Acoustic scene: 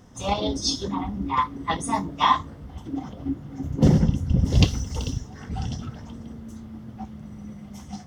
bus